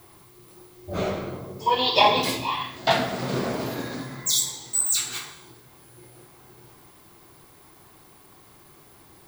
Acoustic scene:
elevator